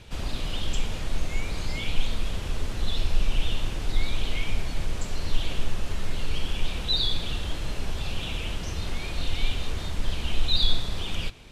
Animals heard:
Black-capped Chickadee, Blackburnian Warbler, Blue-headed Vireo, Red-eyed Vireo, Tufted Titmouse